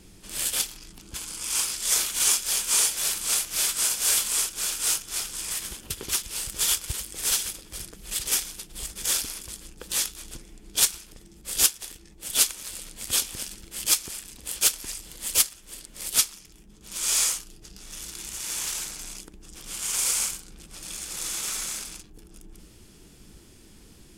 Gravado em estúdio feito em garrafa de água contendo alguns grãos de arroz.
Recording in studio made with a bottle of water containing some grain of rice.
Gravado para a disciplina de Captação e Edição de Áudio do curso Rádio, TV e Internet, Universidade Anhembi Morumbi. São Paulo-SP. Brasil.
Recording for the discipline Captation and Edition of course Radio, Tv and Internet from University Anhembi Morumbi. São Paulo-SP/Brazil.